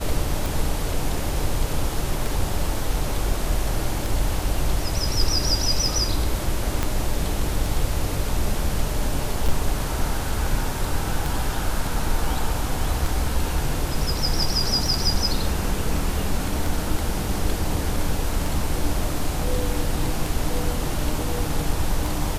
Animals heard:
Mourning Dove, Yellow-rumped Warbler